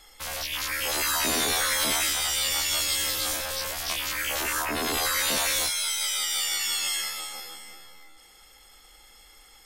ELECTRONIC BLEND HI PITCH
This is a blend of sounds of electric static space like or erie for sci fi space
buzz, electronic, electronics, erie, fi, sci, space, static